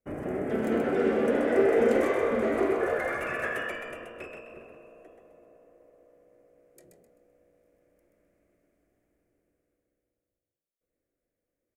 Detuned Piano Upwards 8
A whole bunch of broken piano sounds recorded with Zoom H4n